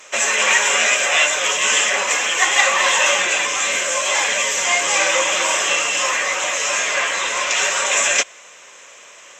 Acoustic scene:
crowded indoor